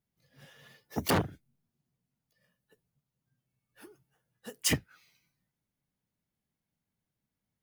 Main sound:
sneeze